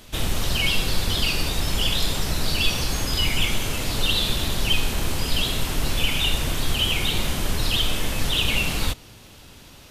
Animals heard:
Ovenbird, Red-eyed Vireo, Winter Wren